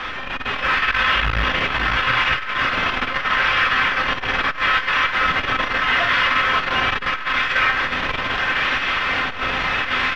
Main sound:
beep or bleep